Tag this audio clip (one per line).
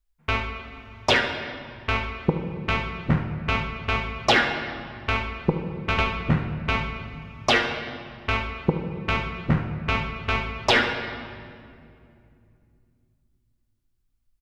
stereo
synth